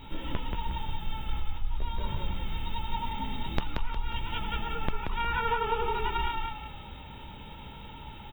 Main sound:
mosquito